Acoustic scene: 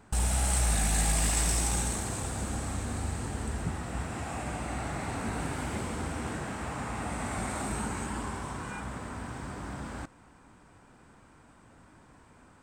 street